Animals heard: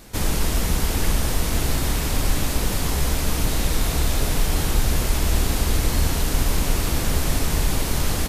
Winter Wren